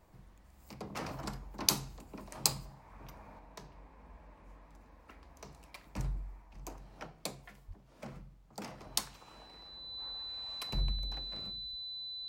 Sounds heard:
window open close